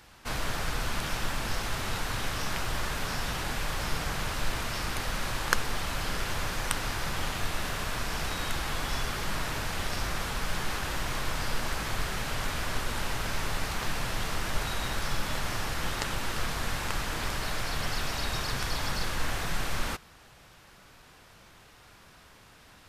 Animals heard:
Black-capped Chickadee, Ovenbird